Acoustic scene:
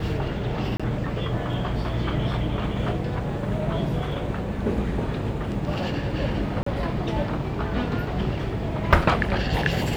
crowded indoor